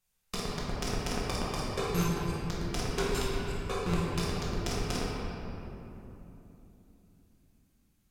125BPM Drum loop - circuit bent Casio synth - unprocessed
125 bpm drum loop made out of circuit bent Casio synths recording. Nothing else besides a tiny bit of compression was added.
techno, panning, noise, glitch, left, 125bpm, casio, bpm, loop, right, circuit, beat, hard, drums, bent, circuitry, distorted, synth, drum, electronic